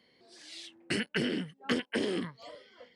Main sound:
throat clearing